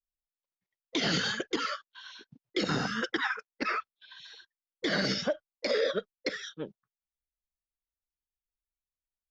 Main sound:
cough